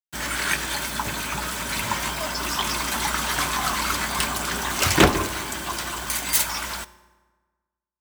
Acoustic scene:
kitchen